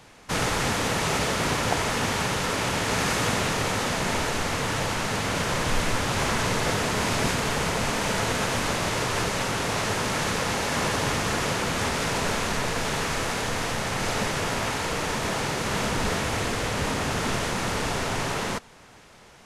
Wellen am Meer
Just some wave records
coast, sea, shore, wave